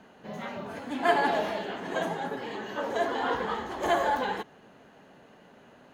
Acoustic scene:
crowded indoor